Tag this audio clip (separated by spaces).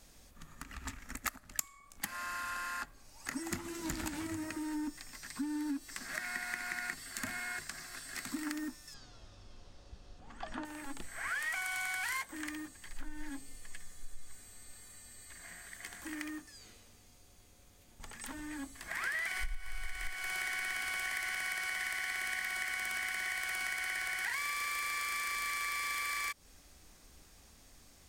90s cam camcorder camera cassette DVCAM flash forward heads MiniDV pause play rewind stop tape video